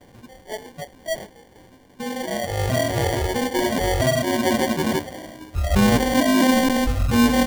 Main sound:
laughter